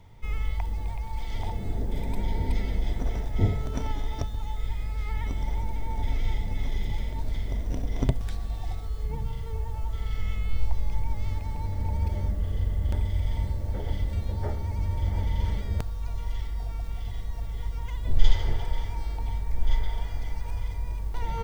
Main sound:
mosquito